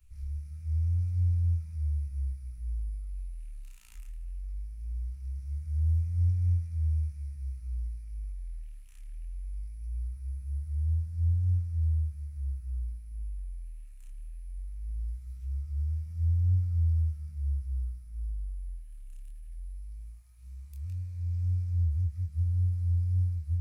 FX Vibration Tool LR
A very powerful vibration tool is recorded here.
Effects, Free, Recording, Vibrator